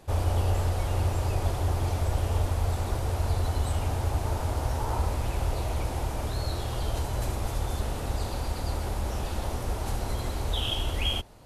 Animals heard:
Eastern Wood-Pewee, Scarlet Tanager